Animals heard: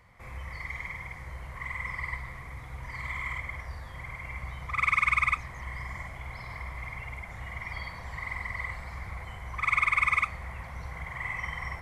Common Yellowthroat, Gray Catbird